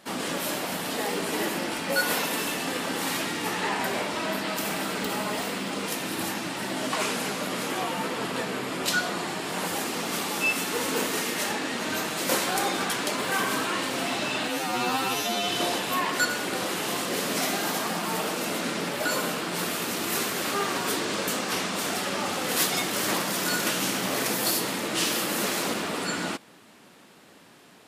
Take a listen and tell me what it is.
Checkouts at large superstore. Sound of bags being packed, scanners, those stupid self service checkouts and more. Recorded with a 5th-gen iPod touch. Edited with Audacity.